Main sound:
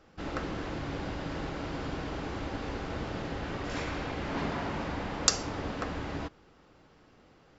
valve